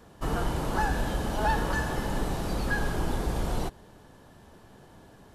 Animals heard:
Canada Goose